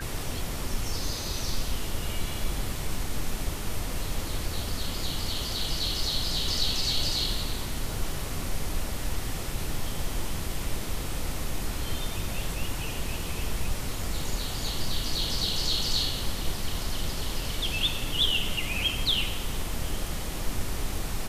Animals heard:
Chestnut-sided Warbler, Ovenbird, Scarlet Tanager, Tufted Titmouse, Wood Thrush